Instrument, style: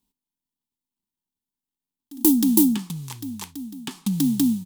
drum kit, neworleans